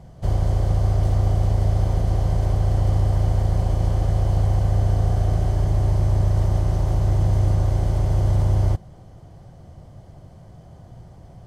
The laundrymachine
Microfone on top of a working laundry machine. No start or stop sounds.
laundry, Laundry-machine, machine, water